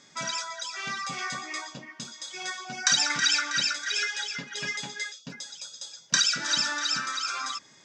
This was created with sampled percussion from the keyboard in Adobe Audition CS6 and recorded via Logitech webcam mic. The sound was further de-noised and cleaned in Audition's spectral view and effects applied to make the arrangement work.
Hopefully this will prove useful to some.